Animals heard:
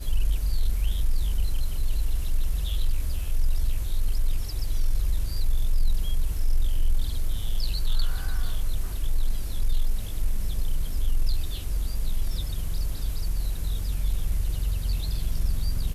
Eurasian Skylark, Hawaii Amakihi